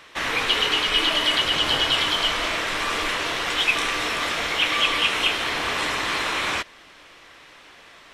under bridge 300510
30.05.2010: 21.00. Under the Przemysl I bridge in the city of Poznan where I was watching overfilled the Warta river because of the main flood wave. The sound reverbed a little bit.
There are audible: dripping deafen by passing by cars.
bridge, drip, birds-singing, under-the-bridge, water, poland, flood, field-recording, church-bells, traffic-noise, cars, warta-river, dripping, poznan, people